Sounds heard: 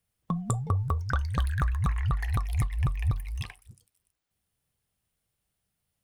liquid